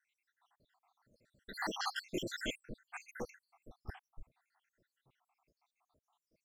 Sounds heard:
sliding door, door, domestic sounds and home sounds